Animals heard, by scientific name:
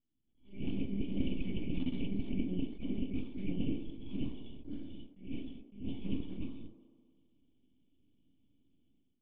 Dendropsophus minutus, Dendropsophus nanus, Phyllomedusa sauvagii, Pithecopus azureus, Scinax fuscovarius